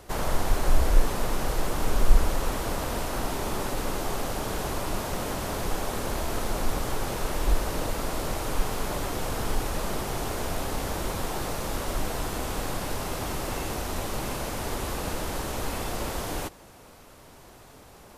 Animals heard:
Red-breasted Nuthatch